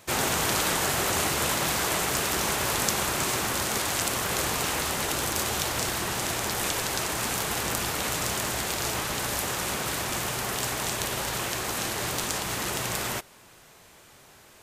Out into the Rain then back inside
Was trying to do some audio work when a storm blew in. So I stretched the cord out the door and caught it on a whim. Enjoy!
rain, inside, outside